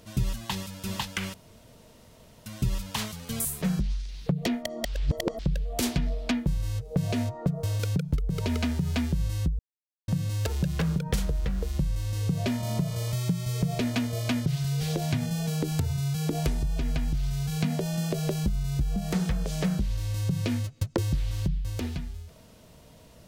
Lost Moon's -=- A Variables Variable
2013, 8bit, blix, chip, cosmic, laboratory-toy-toons, nintendo-sounding